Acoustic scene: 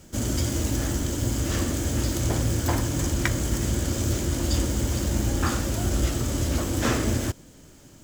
restaurant